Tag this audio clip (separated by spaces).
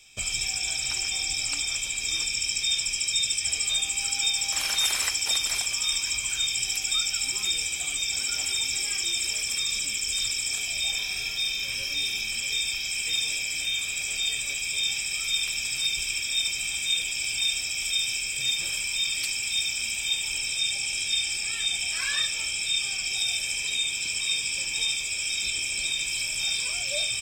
Uganda birds crickets field night